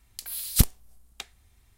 large Monster Energy Drink Can Top Opening 2
Another take of a Large Monster Energy drink opening after its tape is removed from its top.
Monster, can, energy, soda, power, energy-drink